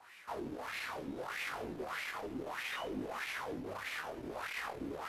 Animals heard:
Hawaii Amakihi